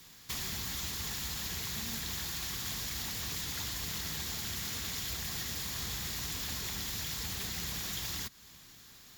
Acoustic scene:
park